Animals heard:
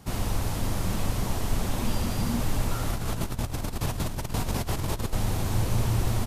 Black-throated Green Warbler